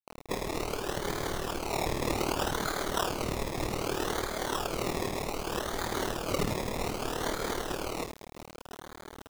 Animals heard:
American Crow, Black-and-white Warbler, Chestnut-sided Warbler, Eastern Wood pewee, Ovenbird, Red-eyed Vireo, Rose-breasted Grosbeak